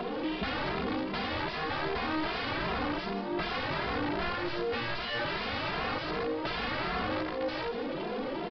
Calm Piano Jazz Loop
I haven't uploaded for a while as I've been busy with other projects. But here comes a short jazzy piano loop you can use!
And I want to say a quick thanks to all who have left me comments and PM's about how much you like my loops and the various ways you're using them for school, podcasts, videos, games and apps etc. I appreciate it a lot.
calm, jazz, loop, piano